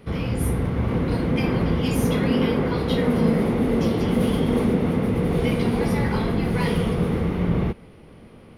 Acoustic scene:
subway